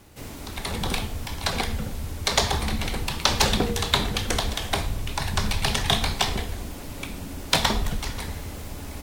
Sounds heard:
keyboard typing